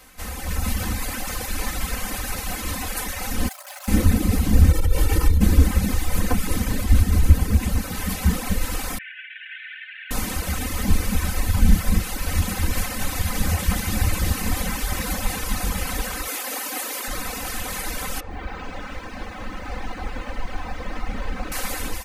Storm on Ko Samet.